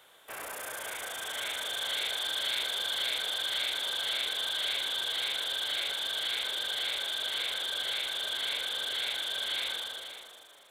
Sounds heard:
insect, wild animals, animal